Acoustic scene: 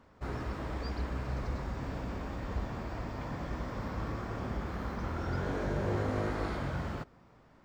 street